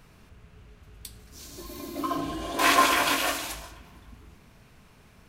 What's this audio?
flushing toilet
the sound of a motion-sensor toilet when it automatically flushes. recorded with SONY linear PCM recorder in a dormitory bathroom stall. recorder was held about two feet away from toilet.
aip09, bathroom, dormitory, water